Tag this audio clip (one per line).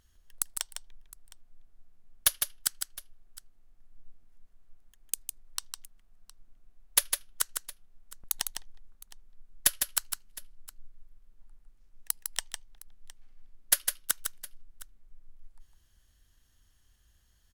pistol
reaload
gun